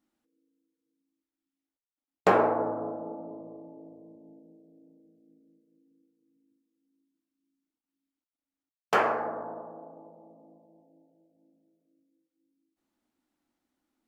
timpano, 71 cm diameter, tuned approximately to A.
played with a yarn mallet, on the very edge of the drum head.